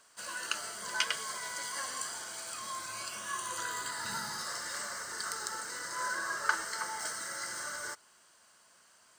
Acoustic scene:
restaurant